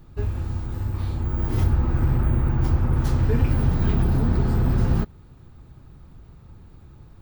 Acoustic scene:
bus